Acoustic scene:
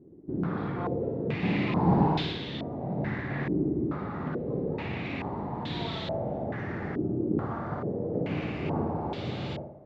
subway